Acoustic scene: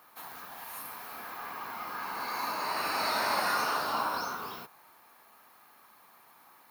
residential area